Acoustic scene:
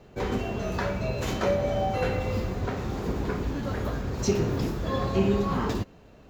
subway station